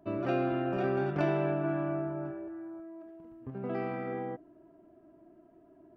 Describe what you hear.
Guitar Loop performance (95Bpm)
this is my home-performation guitar loop, where I playd on my old guitar Musima Record 17
Bpm - 95
kay - Cmaj.